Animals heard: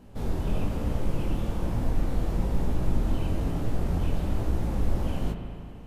Black-throated Blue Warbler, Red-eyed Vireo